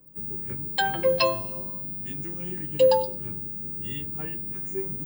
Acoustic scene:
car